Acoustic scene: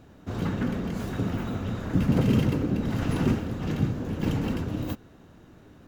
bus